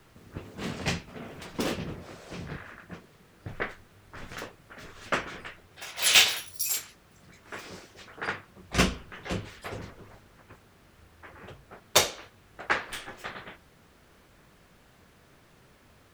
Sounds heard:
door open close, footsteps, keychain, light switch